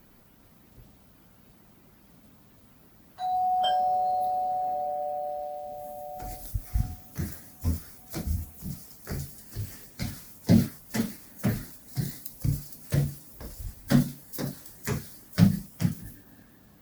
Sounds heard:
bell ringing, footsteps